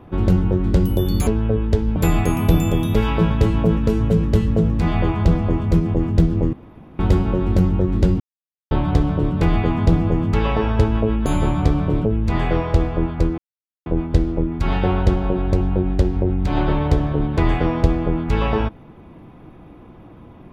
Inspired by the hustle and bustle of a trip to Europe, I made such a short project. After listening for a while, it sounds like advertising music. Maybe it seems like a cleaning product or an application can be used to advertise. For those who want to develop, I can share the sample audio files I prepared for the project. I hope you enjoy listening.